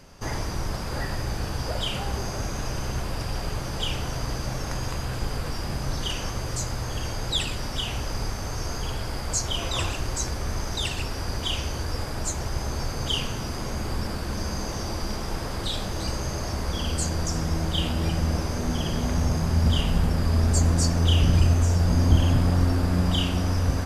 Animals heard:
Boat-billed Flycatcher, Rufous-capped Warbler